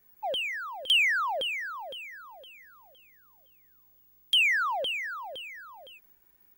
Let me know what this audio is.
Electric Loop
electric, Loop, VirtualDJ